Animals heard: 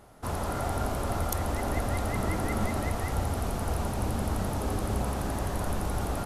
Canada Goose, White-breasted Nuthatch